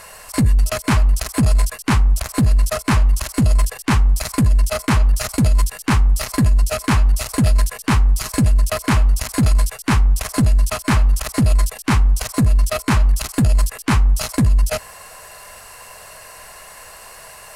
An assembled loop made out of samples, some of them being from free vsts like Adern KickMe and Dream Drums and are further processed using free effect plugins. Other are from free sample packs and are also gently processed to death and beyond.
Percussion, Beat, Techno, House, Oldschool, Loop, Gritty, Drums, Dance